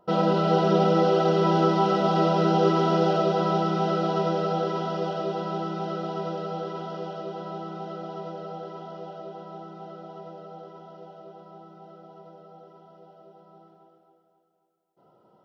Four-voiced choral chant. Made on a Waldorf Q rack.
atmospheric, chant, choir, choral, ethereal, synthesizer, synthetic, voices, waldorf